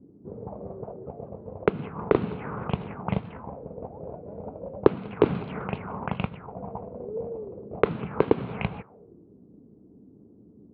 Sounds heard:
fireworks, explosion